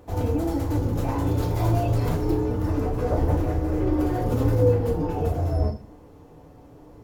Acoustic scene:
bus